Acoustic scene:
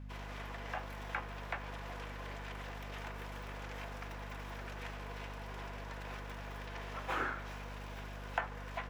kitchen